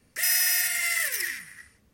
Toys-Borken RC Helicopter-13
The sound of a broken toy helicopter trying its best.